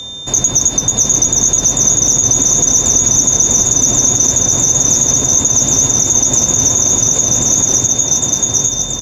Industrial fan 4
Big industrial fan recorded by Lily Kinner.